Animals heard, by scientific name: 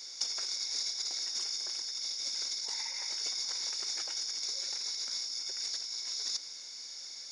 Boana albopunctata